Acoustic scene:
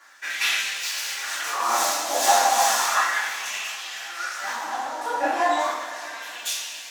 crowded indoor